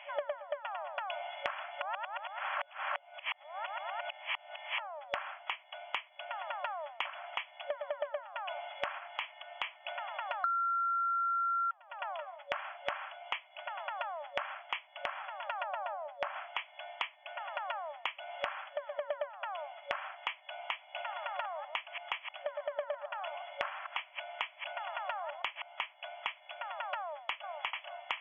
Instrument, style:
drum kit, latin